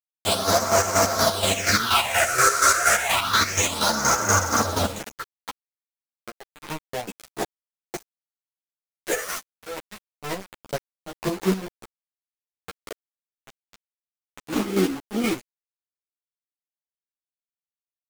snowmobile rattly broken start, run shaky, shut off, false start